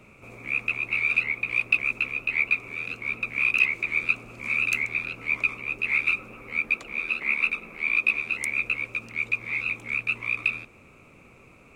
Recorded March 4th, 2010, just after sunset.